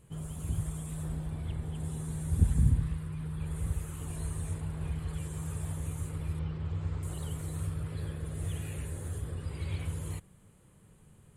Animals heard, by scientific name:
Atrapsalta corticina